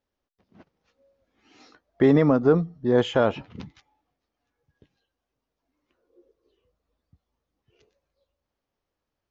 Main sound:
cough